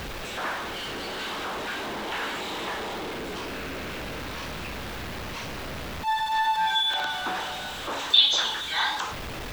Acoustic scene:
elevator